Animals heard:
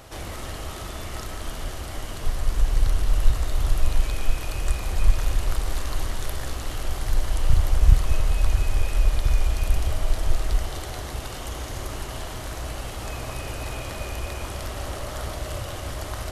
Tufted Titmouse